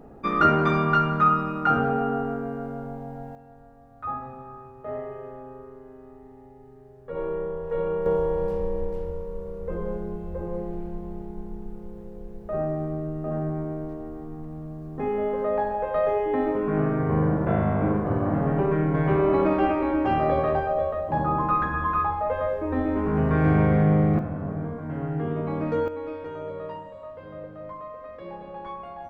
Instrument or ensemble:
solo piano